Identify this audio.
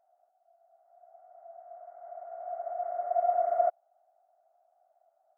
Eerie Moment
I reversed it and then I added some more bass and treble.
Spooky, Creepy